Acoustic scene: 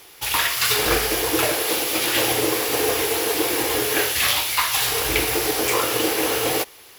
restroom